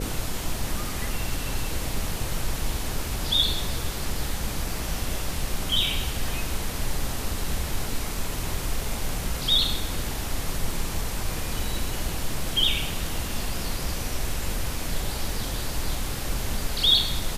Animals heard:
Blackburnian Warbler, Blue-headed Vireo, Common Yellowthroat, Hermit Thrush, Red-winged Blackbird